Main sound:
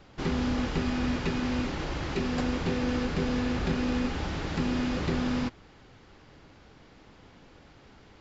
slide rail